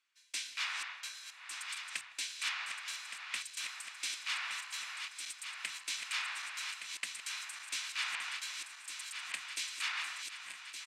Dubstep Drum+Perc loop 130bpm
A Dubstep Drum loop that I created intended for use in either Dubstep or Chillout.